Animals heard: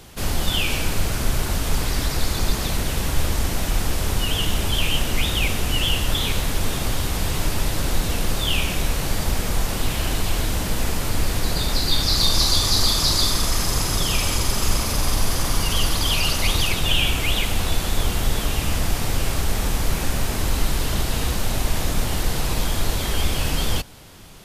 Chestnut-sided Warbler, Ovenbird, Red Squirrel, Scarlet Tanager, Veery